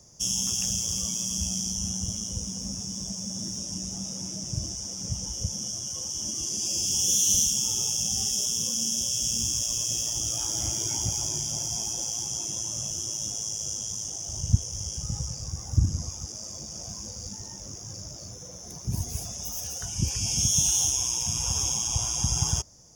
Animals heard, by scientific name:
Cicada barbara